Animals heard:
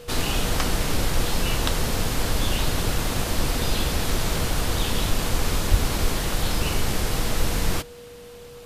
Red-eyed Vireo